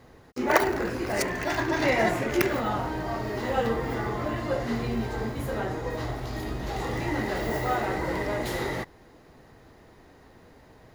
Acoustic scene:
cafe